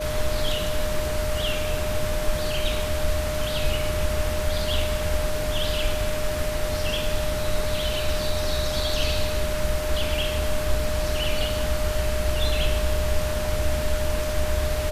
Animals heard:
Ovenbird, Red-eyed Vireo